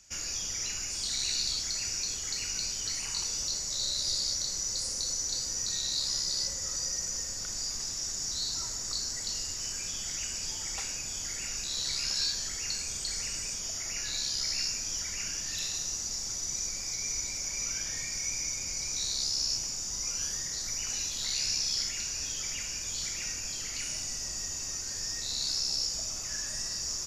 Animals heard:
Black-faced Antthrush, Black-faced Cotinga, Buff-breasted Wren, unidentified bird